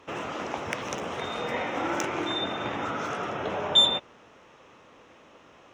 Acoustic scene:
subway station